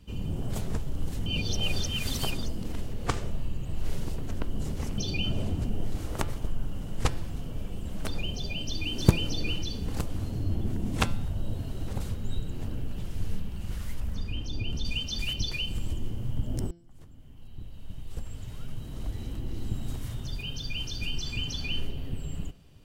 Flag Flapping and Birds 1
Birds and nature ambience throughout recording.